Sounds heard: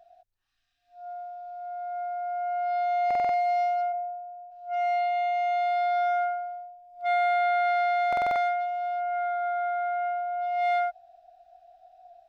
wind instrument and woodwind instrument, musical instrument, music